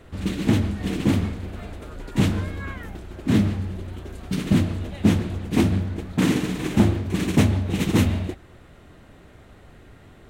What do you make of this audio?
drums.parade
binaural recording of drums during a street parade. Voices. Recorded with in-ear Soundman OKM mikes. Processed with a hardlimiter at -0.5/+2dB / grabacion binaural de tambores en un desfile
band, binaural, field-recording, parade, sevilla, streetnoise